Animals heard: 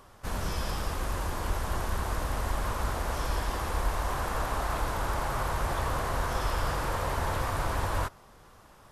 Gray Catbird